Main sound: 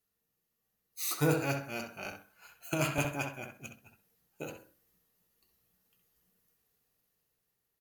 laughter